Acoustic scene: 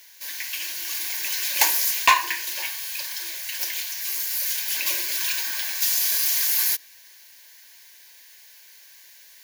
restroom